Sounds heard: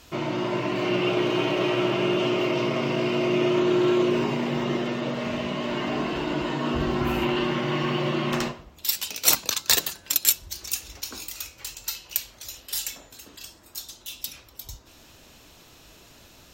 cutlery dishes, microwave